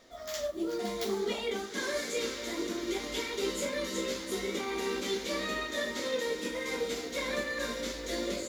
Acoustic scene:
cafe